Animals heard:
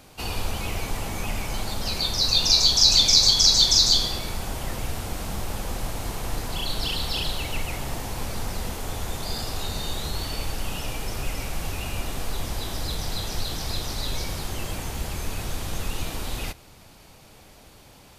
American Robin, Black-and-white Warbler, Eastern Wood pewee, Mourning Warbler, Ovenbird